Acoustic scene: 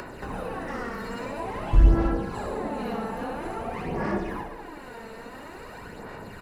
cafe